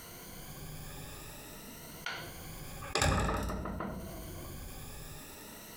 Closet Cabine Door Open Close Lock Unlock
Open, Closet